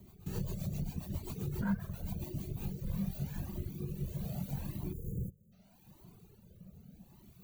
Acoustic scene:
elevator